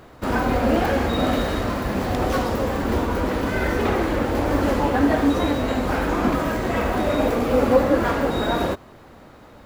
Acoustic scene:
subway station